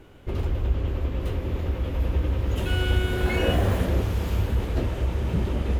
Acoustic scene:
bus